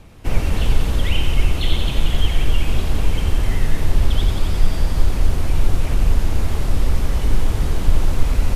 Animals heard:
American Robin